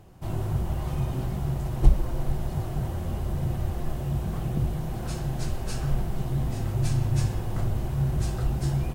kids outside & noisy neighbors Afternoon 04-15-2016
Recorded with Lifecam HD3000 You can hear kids playing outside my window, the neighbors' stereo in the apartment next door, their air conditioner, their vacuum cleaner after they shut down the stereo, they're tromping around and hitting the walls, a few distant birds, and one toot of a train about to come into town. It's forbidden for them to blow the horn inside city limits.
bass, Atchison, afternoon, outside, home-stereo, neighborhood, window, ambience, neighbors, ambient, soundscape, birds, basketball, field-recording, people, thump, general-noise, kids, floor, screaming, playing, Kansas, traffic, town, children, stereo, bang, toys